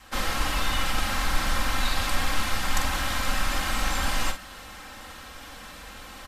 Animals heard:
Blackburnian Warbler, Blue-headed Vireo, Wood Thrush